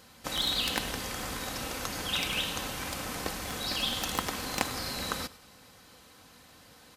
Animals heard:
Black-throated Blue Warbler, Red-eyed Vireo